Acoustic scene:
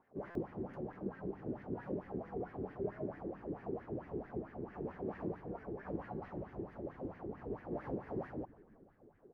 subway